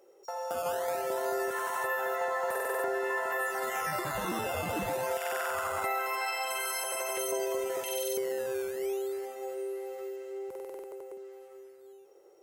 MA SFX ShiningRobot 1
100% FREE!
200 HQ SFX, and loops.
Best used for match3, platformer, runners.
sci-fi, machine, fx, sound-design, future, free-music, effect, noise, abstract, loop, freaky, soundeffect, glitch, electronic, electric, digital, game-sfx, sfx, lo-fi